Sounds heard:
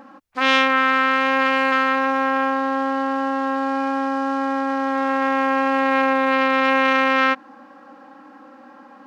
trumpet, brass instrument, musical instrument, music